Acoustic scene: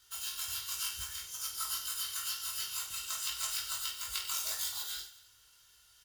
restroom